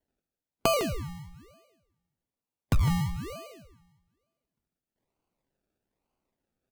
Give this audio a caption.
Wine Glass 2 - Struck
A brandy balloon type glass - tuned with water to one octave above middle C - struck five times by an old (hard felt) piano hammer, with increasing intensity. Higher pitch and shorter decay than "Wine Glass 1".
A home recording made with a Zoom H2N, set to Mid-Side stereo with 90 degrees separation. Normalisation and noise reduction applied in Audacity, with a 0.5 second fade out and 0.1 seconds of silence added to the end of each sound.
chiming, crystal, musique-concrete, ping, ring, sound-effect, ting, tuned